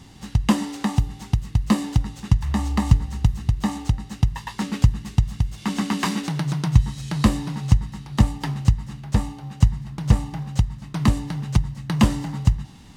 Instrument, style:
drum kit, rock